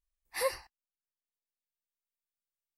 Short hmm noise made by a girl/boy for video games clear and HD.